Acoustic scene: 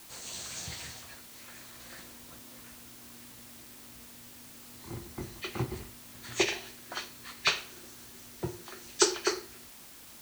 kitchen